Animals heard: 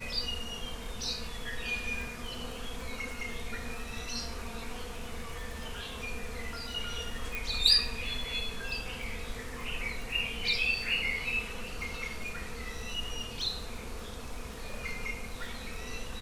Iiwi, Red-billed Leiothrix